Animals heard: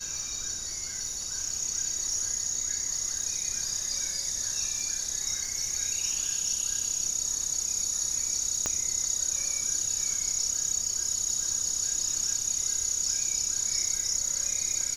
Amazonian Trogon, Buff-breasted Wren, Goeldi's Antbird, Gray-fronted Dove, Hauxwell's Thrush, Horned Screamer, Screaming Piha, Striped Woodcreeper, unidentified bird